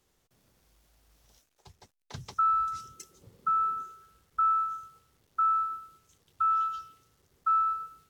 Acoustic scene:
car